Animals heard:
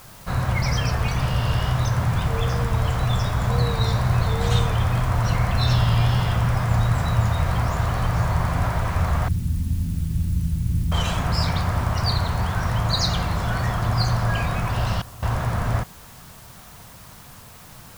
American Goldfinch, Common Grackle, Gray Catbird, Red-winged Blackbird